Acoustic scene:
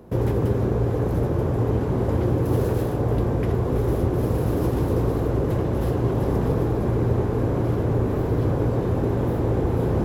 subway